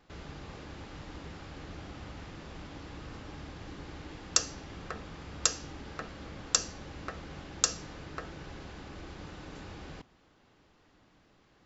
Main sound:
valve